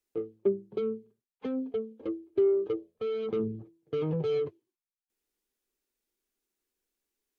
This is from a collection of my guitar riffs that I processed with a vinyl simulator.This was part of a loop library I composed for Acid but they were bought out by Sony-leaving the project on the shelf.